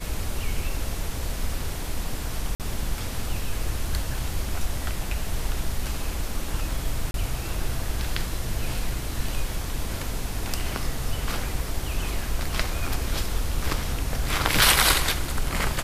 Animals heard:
American Robin